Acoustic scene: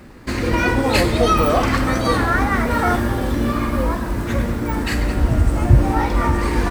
park